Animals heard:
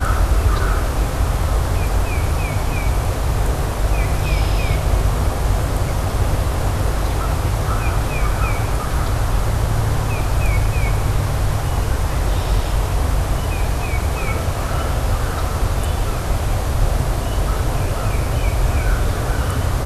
American Crow, Red-winged Blackbird, Tufted Titmouse